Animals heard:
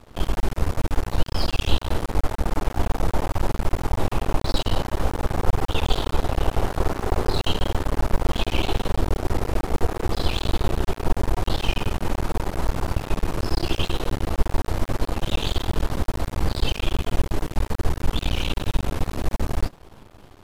Red-eyed Vireo